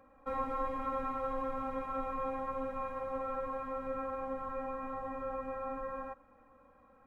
ambience 02 darkgrey
Sound 2/4, the second lowest note - thus dark grey, of my epic ambience pack.
Created in Audacity by recording 4 strings of a violine, slowing down tempo, boosting bass frequencies with an equalizer and finally paulstretch. Silence has been truncated and endings are faded.
ambient, soundscape, space, atmos, drone, deaf, ambiance, tension, thrill, dramatic, atmosphere, numb, ambience, suspense